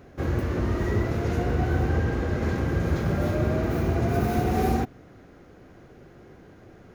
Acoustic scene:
subway